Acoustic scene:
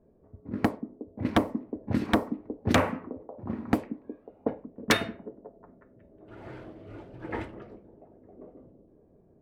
kitchen